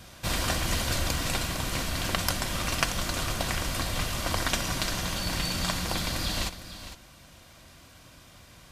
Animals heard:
Black-throated Green Warbler, Ovenbird